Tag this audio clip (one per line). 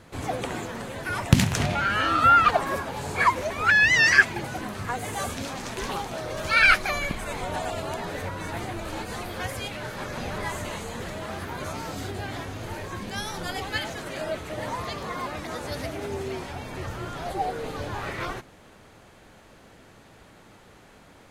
beach
Brittany
crowd
field-recording
France
gathering
party
people
voices